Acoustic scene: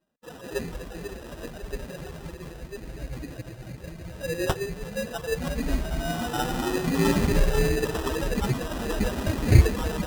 bus